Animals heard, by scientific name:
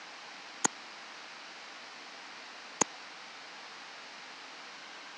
Eupholidoptera schmidti